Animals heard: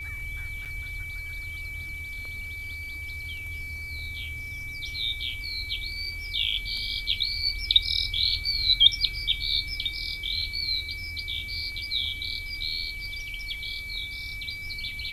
Erckel's Francolin, Eurasian Skylark, Hawaii Amakihi